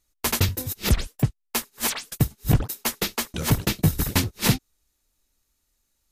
92bpm QLD-SKQQL Scratchin Like The Koala - 013
turntablism, record-scratch